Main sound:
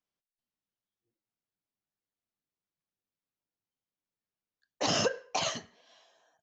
cough